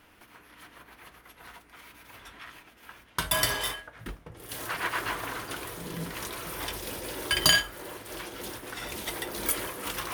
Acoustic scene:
kitchen